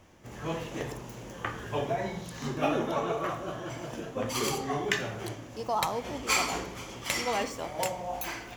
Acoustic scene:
restaurant